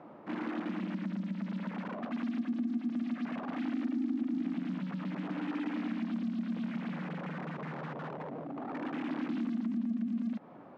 Created with AdSynDX freeware and processed with Cool Edit 96. Fuzz distortion effect applied. Stereo.